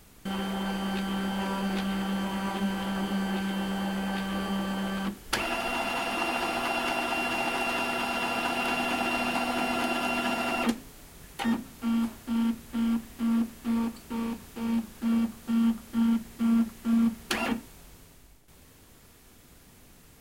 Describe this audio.
PRINTER (SCAN)
Sound of a printer when it scans. Sound recorded with a ZOOM H4N Pro.
Son d’une imprimante lors d’un scan. Son enregistré avec un ZOOM H4N Pro.
HP, printer, office, print, scan, fax